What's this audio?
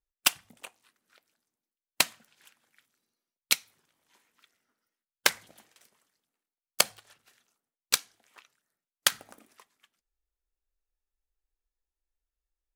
A series of slushy, splattery impacts made by punching watermelons. Great for fleshy, crunchy, disgusting moments!